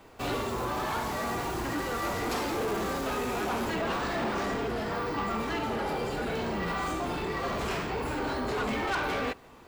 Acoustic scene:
crowded indoor